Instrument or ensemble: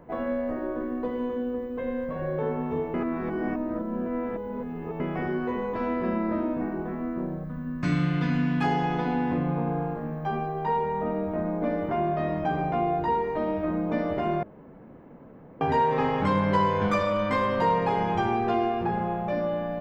solo piano